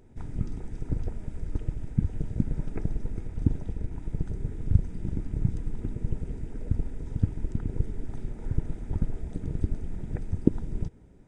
Lava Loop 4
A slowed down and heavily edited recording of a chemical boiling I recorded in my chemistry class. Sounds like a large reservoir of lava, so it be suitable in a volcano setting. Has less treble than Lava Loop 3. Loops perfectly.
Recorded with a Zoom H4n Pro on 08/05/2019.
Edited in Audacity